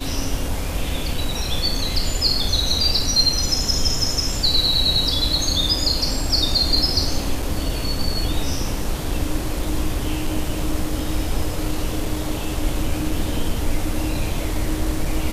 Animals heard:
Black-throated Green Warbler, Red-eyed Vireo, Winter Wren